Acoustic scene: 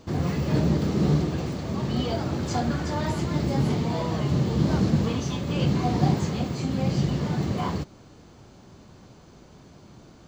subway